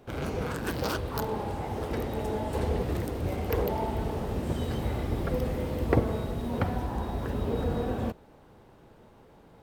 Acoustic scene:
subway station